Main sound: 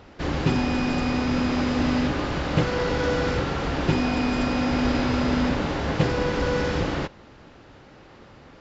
slide rail